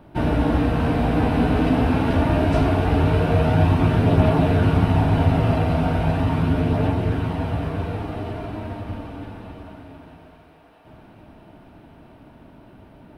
Plane Drone
The drone of a plane above. Generated from the startup fans of a desktop computer.
Modifications to the original sound include phaser, reverb, and a low-end boosted EQ.
generated, plane, drone